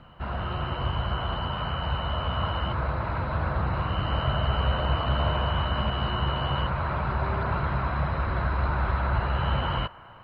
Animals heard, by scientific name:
Oecanthus niveus